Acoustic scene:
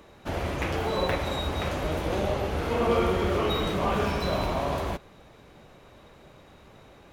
subway station